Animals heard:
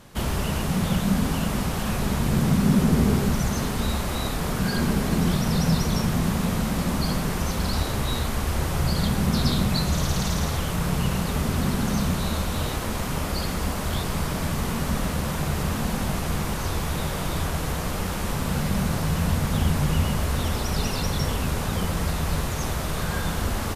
Dusky Flycatcher, Fox Sparrow, MacGillivray's Warbler, Mountain Chickadee, Mountain Quail, Western Tanager